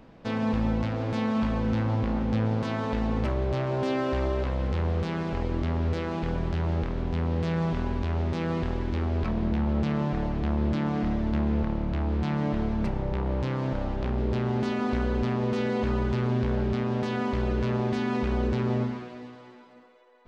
electro synth loop
loop, acid, synth, house